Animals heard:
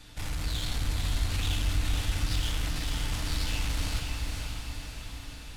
Red-eyed Vireo